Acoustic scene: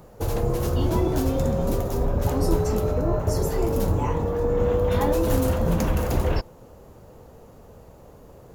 bus